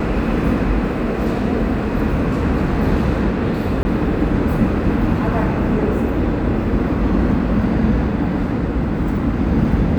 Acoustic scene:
subway station